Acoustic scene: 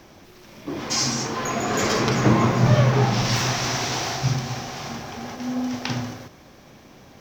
elevator